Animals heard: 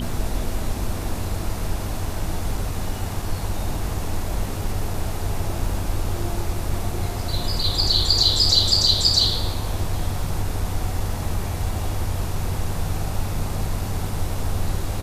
Hermit Thrush, Ovenbird